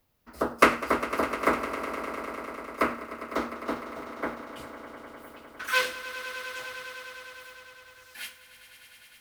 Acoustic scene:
kitchen